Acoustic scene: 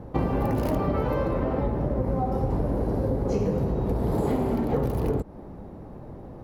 subway station